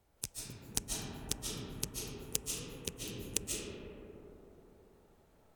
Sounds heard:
scissors, domestic sounds and home sounds